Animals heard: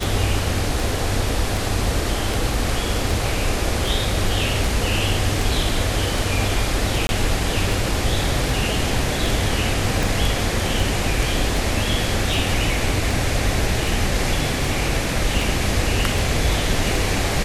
Scarlet Tanager